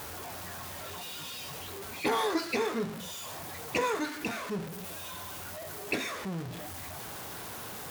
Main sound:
cough